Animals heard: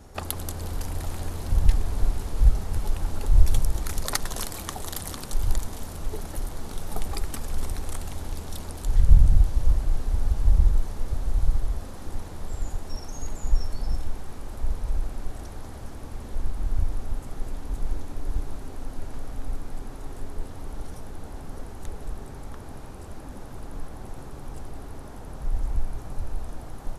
Brown Creeper